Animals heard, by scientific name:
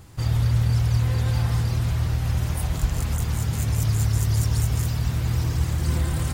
Tettigonia cantans